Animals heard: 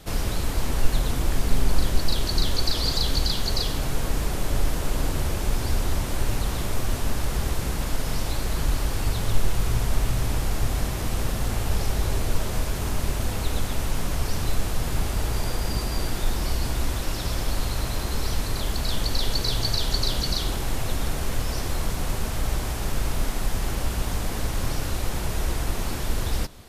American Goldfinch, Black-throated Green Warbler, Ovenbird